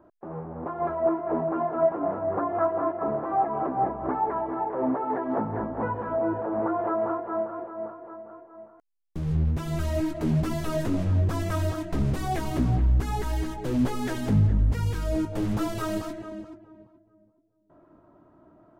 I just took one of Keygenerator's sounds and messed around with the effects.
The first one is the original.